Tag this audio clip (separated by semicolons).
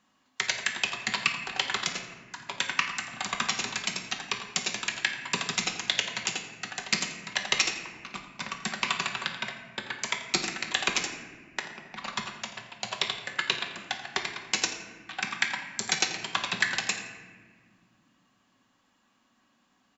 click; computer; key; keyboard; keys; type; typing